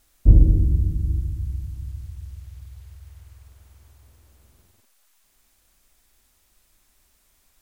Symphonic Concert Bass Drum Vel34
Ludwig 40'' x 18'' suspended concert bass drum, recorded via overhead mics in multiple velocities.
orchestral, bass